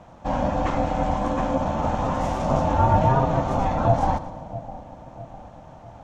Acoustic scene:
subway